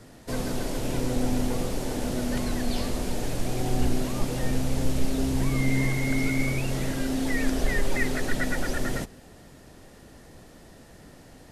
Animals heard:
Chinese Hwamei, Erckel's Francolin